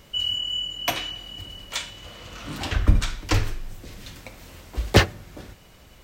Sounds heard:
bell ringing, door open close